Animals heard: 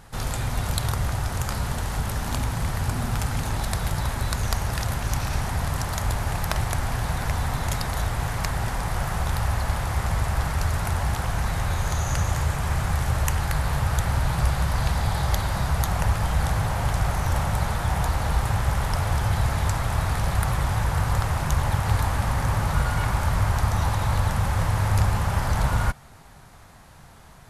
Blue-winged Warbler